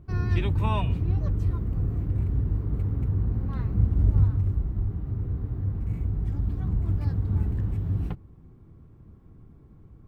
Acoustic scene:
car